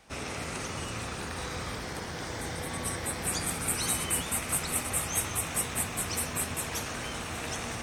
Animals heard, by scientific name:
Yoyetta celis